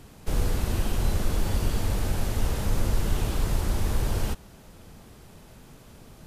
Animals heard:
Red-eyed Vireo